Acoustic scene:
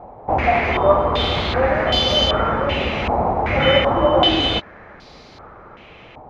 subway station